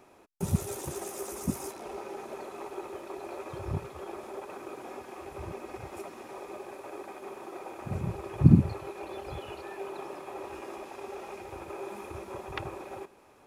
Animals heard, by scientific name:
Chorthippus bornhalmi